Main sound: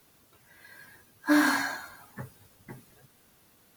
sigh